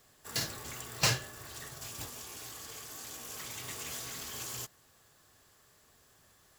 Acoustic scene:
kitchen